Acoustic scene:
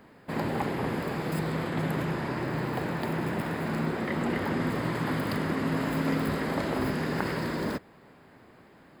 street